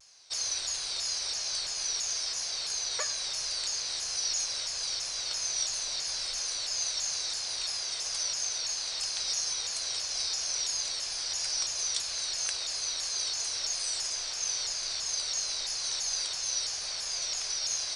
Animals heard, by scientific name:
Boana faber